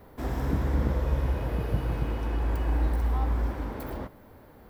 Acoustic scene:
street